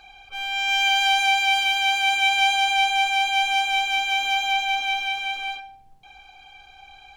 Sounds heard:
bowed string instrument, musical instrument, music